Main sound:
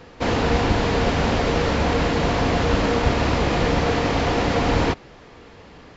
fan